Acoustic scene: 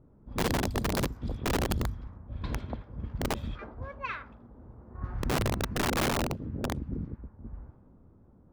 residential area